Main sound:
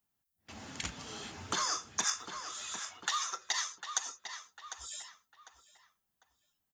cough